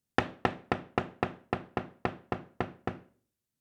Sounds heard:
knock, wood, door, domestic sounds and home sounds